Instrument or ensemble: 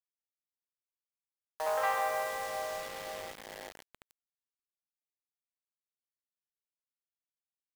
electric guitar